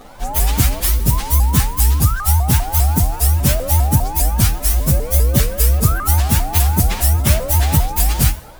A light loop with some stereo effects